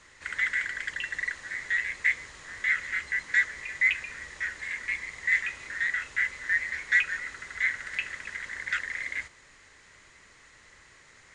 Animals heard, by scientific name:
Boana bischoffi, Sphaenorhynchus surdus